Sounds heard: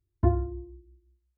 bowed string instrument, musical instrument, music